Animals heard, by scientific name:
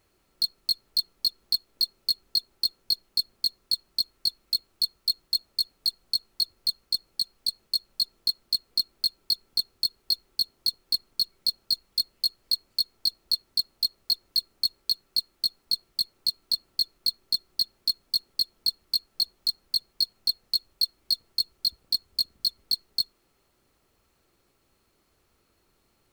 Loxoblemmus arietulus